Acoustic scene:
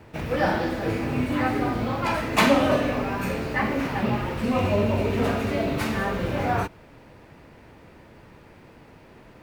crowded indoor